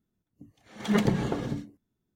Chair-Stool-Wooden-Dragged-12
The sound of a wooden stool being dragged on a kitchen floor. It may make a good base or sweetener for a monster roar as it has almost a Chewbacca-like sound.
Ceramic, Drag, Dragged, Monster, Pull, Pulled, Push, Roar, Snarl, Stool, Tile, Wood, Wooden